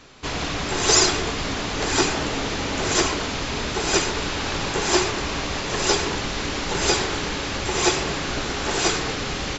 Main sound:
slide rail